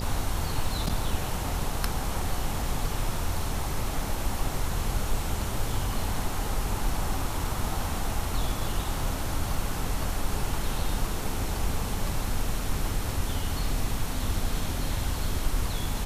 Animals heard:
Blue-headed Vireo, Ovenbird